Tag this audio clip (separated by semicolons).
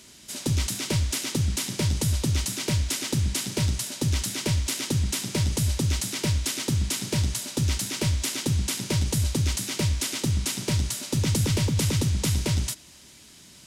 90s; Amen; Bass; Break; Breakbeat; Breaks; Dance; Drum; Drums; Early; House; Jungle; loop; n; Old; Rave; School; Techno